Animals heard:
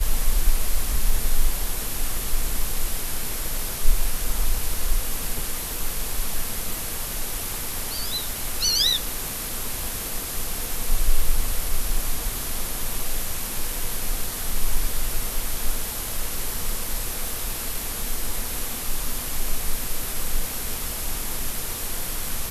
Hawaii Amakihi